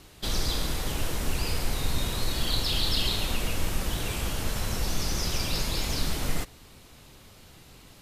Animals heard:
Chestnut-sided Warbler, Eastern Wood pewee, Mourning Warbler, Ovenbird, Red-eyed Vireo